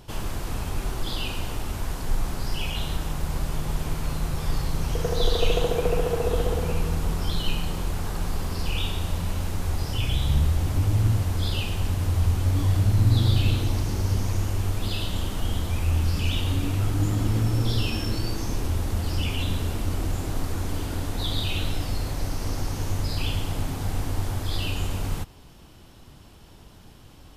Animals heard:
American Robin, Black-throated Blue Warbler, Black-throated Green Warbler, Pileated Woodpecker, Red-eyed Vireo